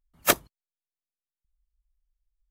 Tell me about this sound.
grass footstep soft 3
Footstep on grass recorded with Zoom Recorder